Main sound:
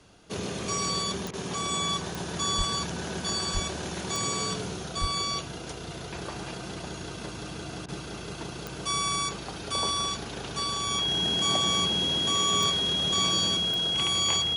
truck